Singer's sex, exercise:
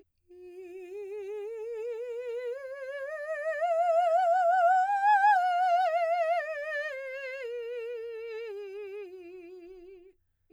female, scales